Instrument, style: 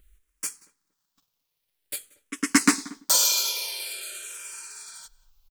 drum kit, country